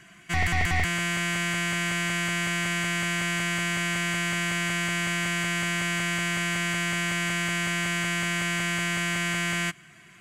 Digital error
Digital clock error through S/PDIF port of M-Audio 1814 sound card. Very common.
Fail, Bug, Error, SPDIF, Digital